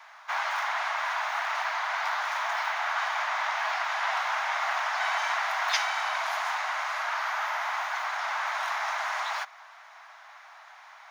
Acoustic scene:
park